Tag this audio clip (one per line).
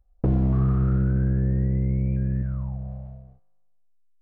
110
808
909
acid
bass
beat
bounce
bpm
club
dance
dub-step
effect
electro
electronic
glitch
glitch-hop
hardcore
house
noise
porn-core
processed
rave
resonance
sound
sub
synth
synthesizer
techno
trance